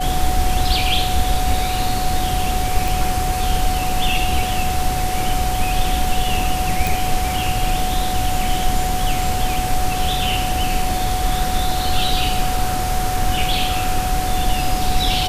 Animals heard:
American Crow, Black-throated Blue Warbler, Ovenbird, Red-eyed Vireo, Scarlet Tanager